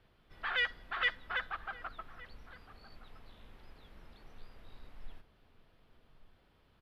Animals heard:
Erckel's Francolin, Eurasian Skylark